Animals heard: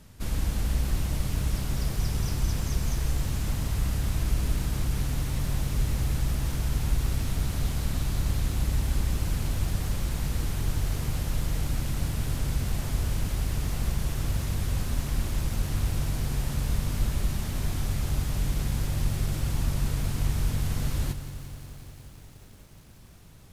Blackburnian Warbler, Ovenbird